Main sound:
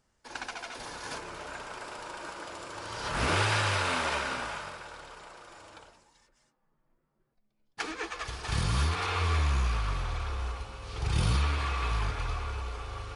car